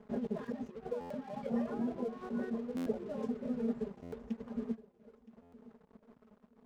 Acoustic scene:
crowded indoor